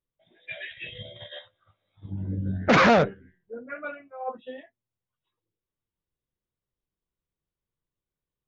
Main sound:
cough